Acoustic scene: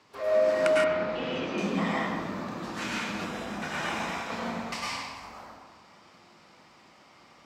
elevator